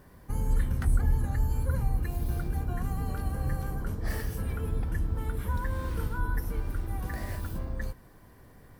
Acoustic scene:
car